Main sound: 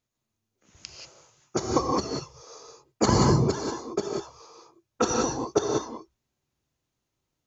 cough